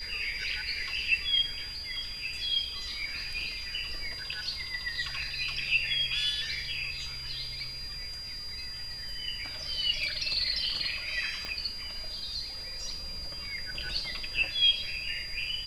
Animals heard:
Apapane, Hawaii Creeper, Iiwi, Red-billed Leiothrix